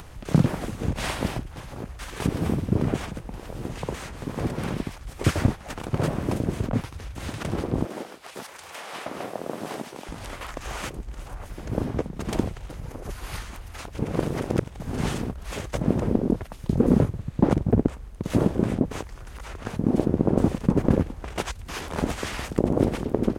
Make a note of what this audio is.
Lumipalloa pyöritetään nuoskalumessa, narinaa, myös askeleita lumessa, lähiääni.
Paikka/Place: Suomi / Finland / Vihti, Ojakkala
Aika/Date: 29.03.1996